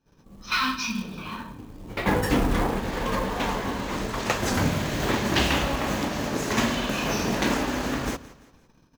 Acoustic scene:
elevator